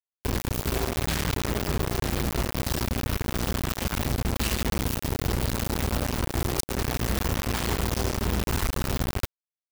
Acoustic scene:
cafe